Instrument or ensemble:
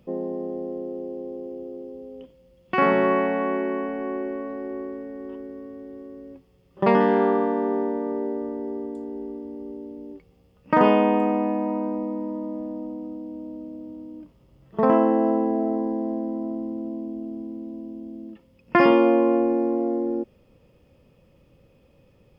electric guitar